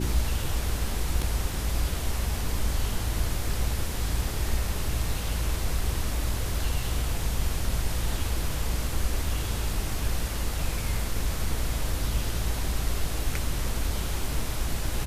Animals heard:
Red-eyed Vireo